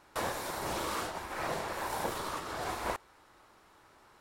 gravel sliding around 6 short
Foley SFX produced by my me and the other members of my foley class for the jungle car chase segment of the fourth Indiana Jones film.
sliding, gravel